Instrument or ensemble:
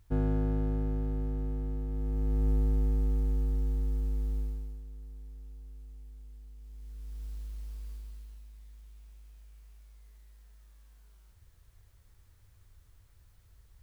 fm piano